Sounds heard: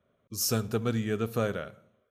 human voice